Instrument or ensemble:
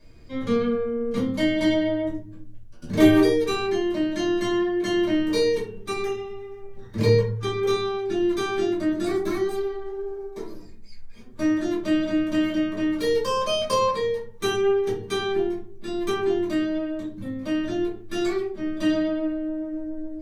acoustic guitar